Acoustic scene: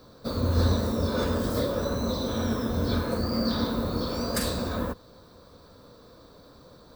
park